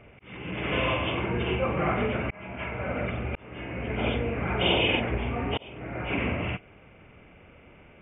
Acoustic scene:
restaurant